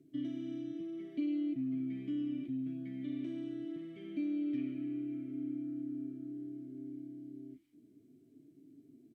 Acoustic C Major picking 80bpm
Taylor acoustic guitar direct to desk.
finger, picking, 80bpm, acoustic, major, c